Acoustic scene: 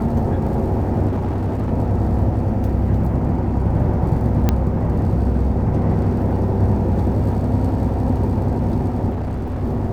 bus